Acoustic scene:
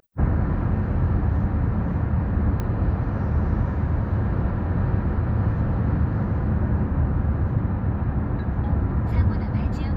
car